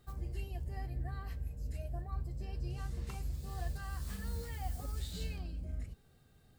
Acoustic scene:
car